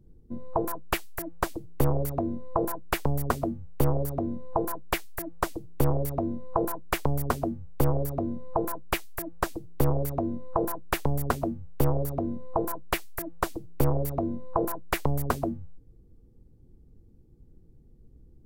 weird electronic soundingDrum loop processed with an octave effect i made in DB-audiowares 'Quantum Fx' created by me, Number at end indicates tempo